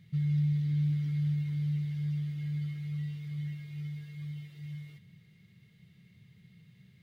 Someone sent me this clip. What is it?
Dist Chr D oct
D (4th) string open, G (3rd) string, 7th fret. Down strum.